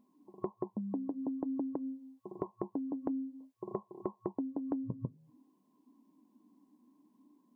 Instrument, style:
drum kit, neworleans